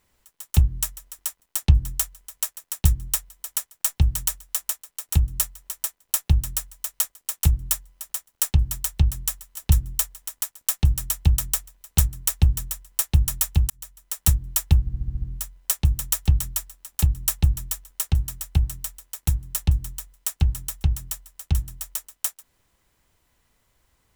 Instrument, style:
drum kit, afrocuban